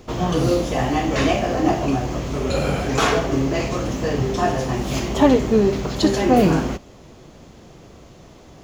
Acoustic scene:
crowded indoor